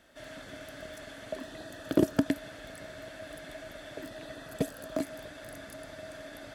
Tinnito - robinet - eau coule - blops - arrêt - C411
Playing with tap, waterpipe and contact microphone.
Zoom F4 + AKG C411
contact-microphone, drone, gurgle, water-pipe